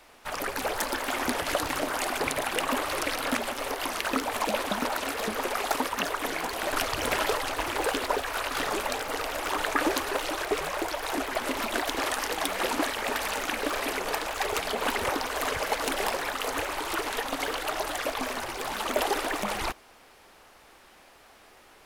Sounds of rural area - river 1
| - Description - |
Water flowing down a small river
water, stream, flow, creek, river, brook, liquid, relaxing